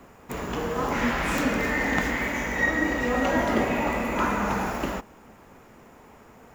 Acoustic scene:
subway station